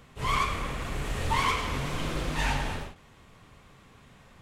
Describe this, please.
Triple wheel drift sound
Sound of a car getting out of a car park with their wheels making drift noise with the floor in big car park (noisy and reverberant ambience).